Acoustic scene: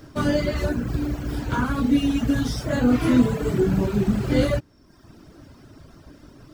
cafe